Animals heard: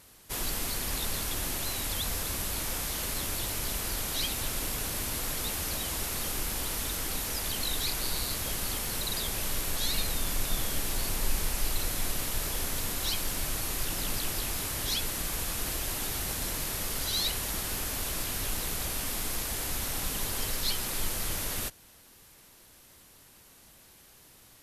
Eurasian Skylark, House Finch